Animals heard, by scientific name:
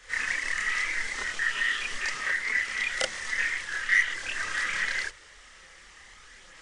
Boana bischoffi, Scinax perereca, Sphaenorhynchus surdus